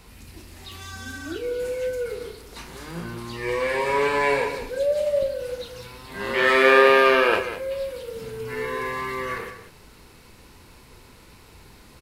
Cow Moos Taiwan Farm 171206
This is recorded inside a milking barn in Hualian, Taiwan, using a ZOOM H2N. The milking hours were not up, so the cows were very excited seeing us entering.
cows-excited, Farm, milking-barn, Taiwan, ZOOM-H2N